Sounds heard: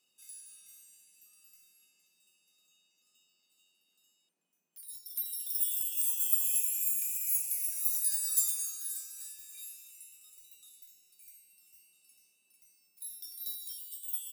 chime, bell